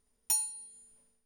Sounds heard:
cutlery and silverware, dishes and pots and pans, domestic sounds and home sounds